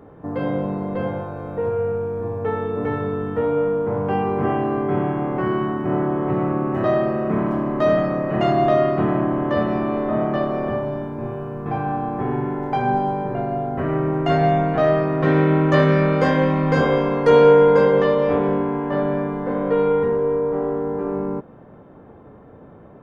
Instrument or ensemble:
solo piano